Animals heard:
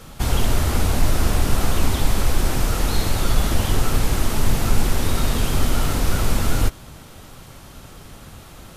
American Crow, Eastern Wood pewee